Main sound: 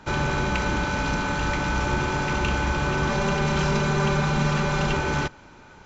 pump